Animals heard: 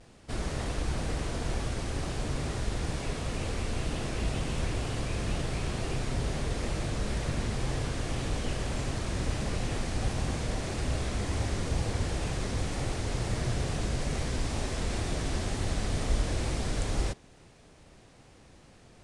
Great Crested Flycatcher